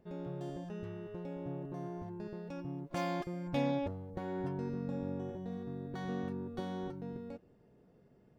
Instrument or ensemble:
acoustic guitar